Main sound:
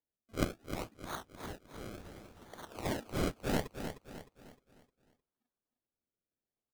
sniff